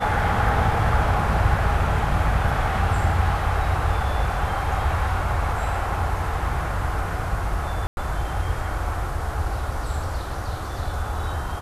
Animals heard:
Black-capped Chickadee, Northern Cardinal